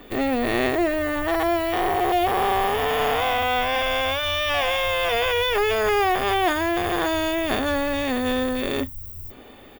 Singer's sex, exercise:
female, scales